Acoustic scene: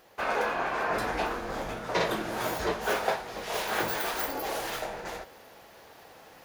elevator